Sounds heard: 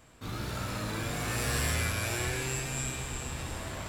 motorcycle, accelerating and revving and vroom, motor vehicle (road), vehicle, engine